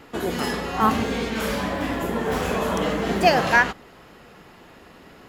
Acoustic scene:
cafe